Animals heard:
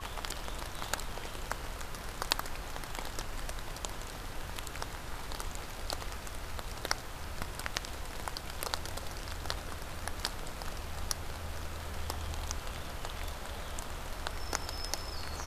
Black-throated Green Warbler, Scarlet Tanager